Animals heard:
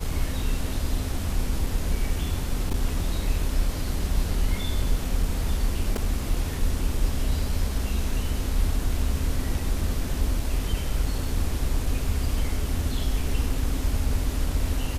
Red-eyed Vireo